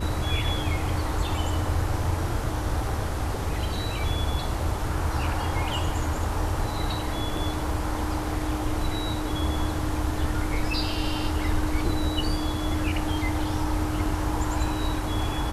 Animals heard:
Black-capped Chickadee, Red-winged Blackbird